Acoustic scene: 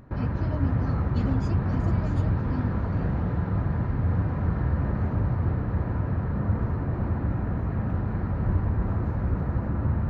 car